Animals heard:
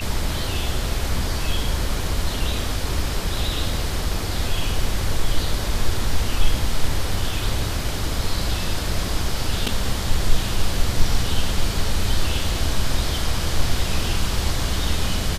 Red-eyed Vireo